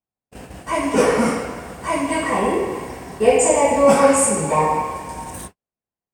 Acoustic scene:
subway station